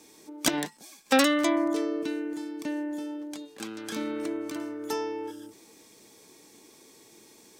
short guitar riff. Ibanez guitar into FEL Microphone Amplifier BMA2, PCM-M10 recorder
thoughtful, coda